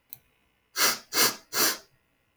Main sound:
sniff